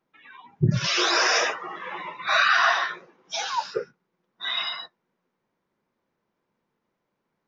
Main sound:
sigh